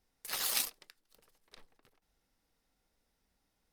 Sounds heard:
tearing